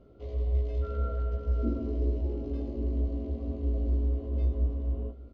3am in a deserted spaceport
Sci-Fi industrial atmos.
It's 3:00 a.m. and you're stuck, alone, red-eyed and waiting for a shuttle to get you off this miserable, wet backwater world. The spaceport is deserted except for the cleaning mechs and a corroded welding repair bot. You wish you were anywhere else but here.
Filtered, flanged, reverberated noises. All synthesized within FLStudio 11.04. The electrical spark sounds were output from Shlejonkin Alexander's (Syncersoft) Ambient Electrical Noise Lite VST.
Ambient, Atmosphere, Drone, Fururistic, Industrial